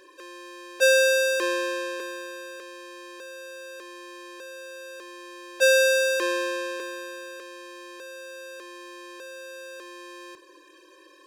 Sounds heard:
ringtone, telephone, alarm